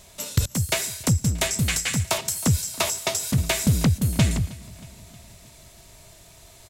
breaked loop !
made with a Roland MC-303 (this is not a factory pattern!)